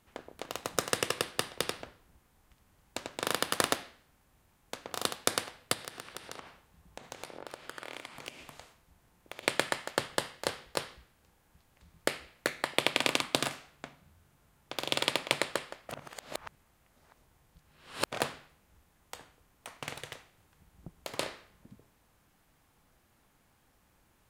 Creaking Wooden Floor
Wooden Creaking on some floor movement. Slow and faster. Best for horror scenes or ambient for a wooden ship.